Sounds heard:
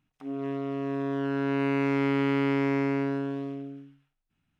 wind instrument and woodwind instrument, musical instrument, music